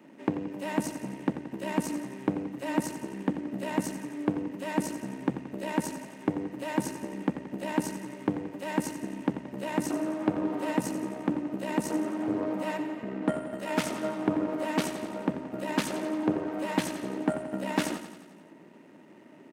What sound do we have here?
Electronic dance loop 02.
Synths:Ableton live ,Reason,Silenth1.